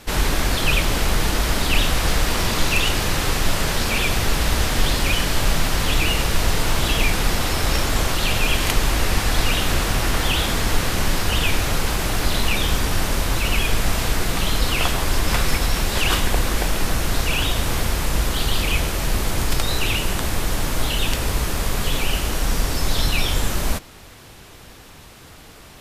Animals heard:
American Redstart, Red-eyed Vireo